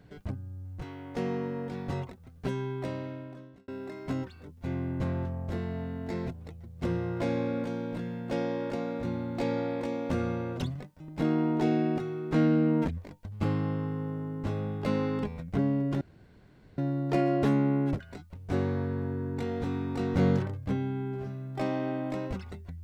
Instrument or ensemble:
acoustic guitar